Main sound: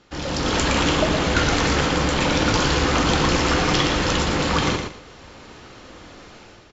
pump